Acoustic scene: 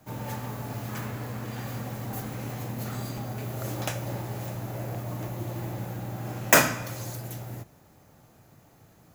elevator